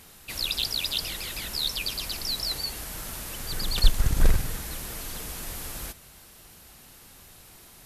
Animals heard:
Eurasian Skylark